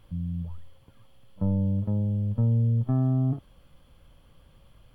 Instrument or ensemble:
electric guitar